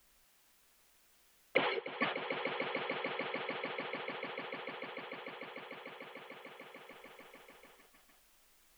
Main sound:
cough